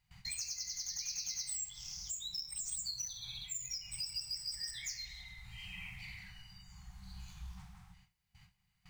As this wren has its roostingpocket nearby, it is easy to record his song, this time with the build-in microphones of the Zoom H2 recorder.